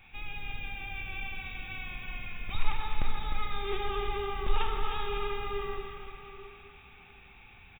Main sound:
mosquito